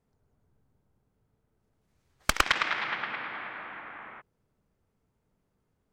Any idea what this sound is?
teufelsberg dome 3
recording made inside a disused radar dome at a derelict cold-war radio station in berlin, germany.
various knocks, claps and hits were made in the space to create interesting echo and reverb effects.
trimmed sections of this recording make interesting source files for convolution reverbs.
bang, clap, echo, field-recording, hall, reverb, space